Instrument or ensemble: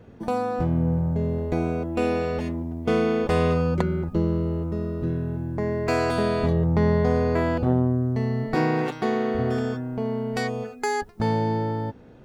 acoustic guitar